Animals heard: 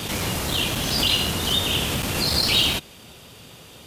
Red-eyed Vireo